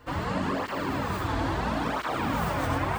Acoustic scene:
street